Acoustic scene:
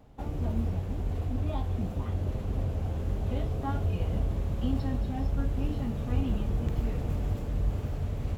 bus